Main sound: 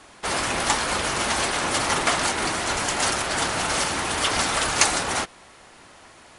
rain